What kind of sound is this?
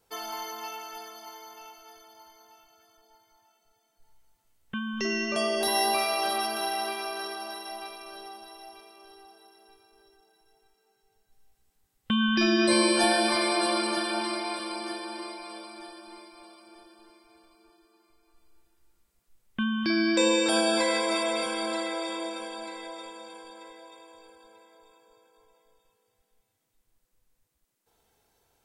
Calm Emtim Bell music
Calm looping Emtim Bell music made for multiple purposes created by using a synthesizer and recorded with Magix studio. Edited with audacity.
ambience, ambient, bell, calm, emtim, loop, music, peaceful, relaxed, serene